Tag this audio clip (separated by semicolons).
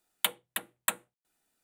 Machine; Real; Snap; Unit; Press; sfx; Mechanism; Digital; One-Shot; Click; Switch; Interface; Short; Radio; Knob; Off; Turn; Recording; Tech; Button; Rack; On; Acoustic